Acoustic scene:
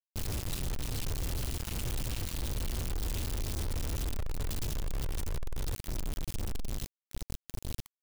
park